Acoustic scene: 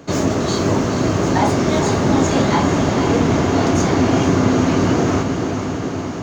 subway